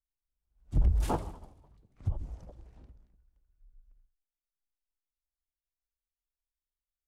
Monster Footsteps 01
This is an edited file of an artificial monster created with sinths, real steps and multi-band EQ. Hope you like and find it helpfull
Effect, Monster, footsteps